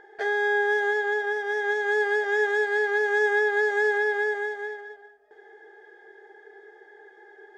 The Erhu is a chinese string instrument with two strings. Used software: audacity